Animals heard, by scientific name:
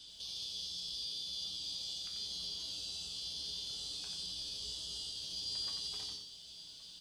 Psaltoda plaga